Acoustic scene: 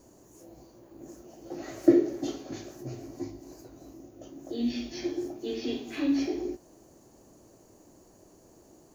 elevator